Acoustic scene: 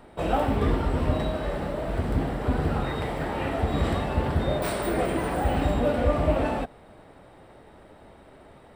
subway station